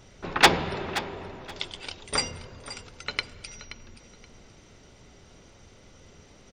Clattering Keys 03 processed 01
rattling, shake, shaking, metal, motion, shaked, clattering, rattle